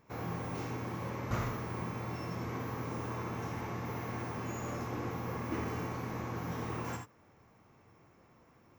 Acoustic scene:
cafe